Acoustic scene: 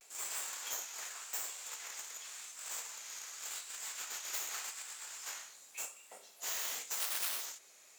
restroom